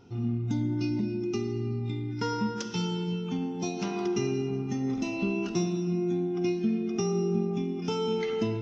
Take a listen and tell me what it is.
I created this loop with my guitar, 1 track with Reverb effect in Audacity
Take Care,